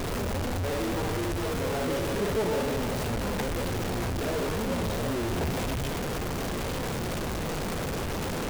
theater crew stage setup voices quebecois and mandarin2
crew, mandarin, quebecois, setup, stage, theater, voices